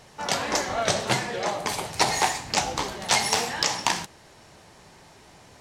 Clatter of hooves with carriage and people in a small paved street.
The horse is going from right to left.
carriage, clatter, horse